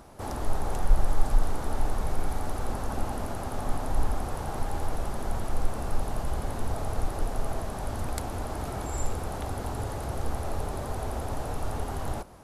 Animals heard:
Brown Creeper